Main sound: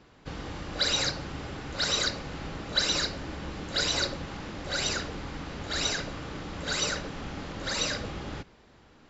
slide rail